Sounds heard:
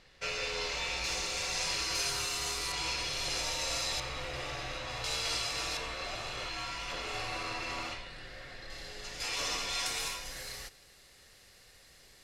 sawing, tools